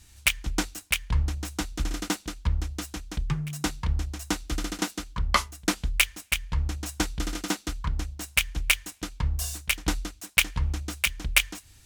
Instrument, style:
drum kit, latin